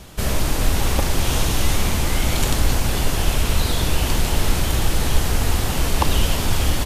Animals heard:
Red-eyed Vireo, Tufted Titmouse